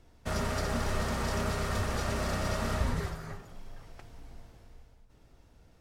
Car turning off
automobile, car, sounds